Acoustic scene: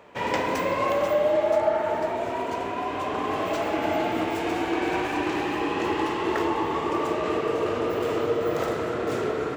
subway station